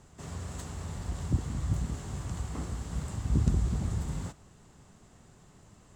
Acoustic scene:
street